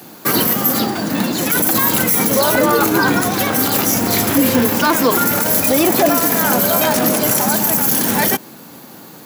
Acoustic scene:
park